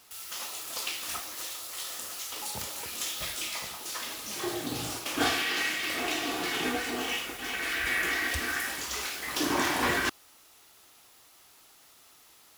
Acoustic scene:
restroom